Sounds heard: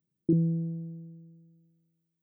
piano, keyboard (musical), musical instrument, music